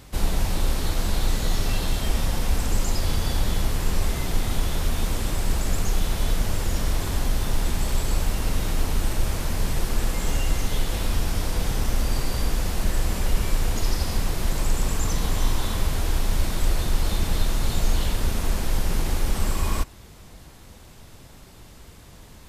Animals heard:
Black-capped Chickadee, Black-throated Green Warbler, Hermit Thrush, Ovenbird